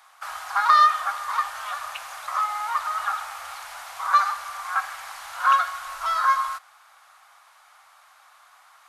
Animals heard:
Canada Goose